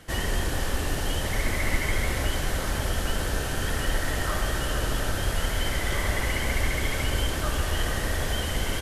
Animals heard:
Canada Goose